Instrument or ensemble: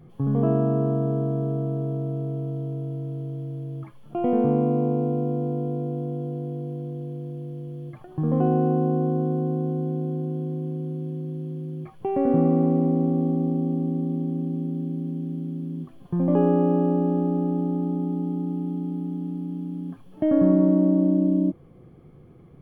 electric guitar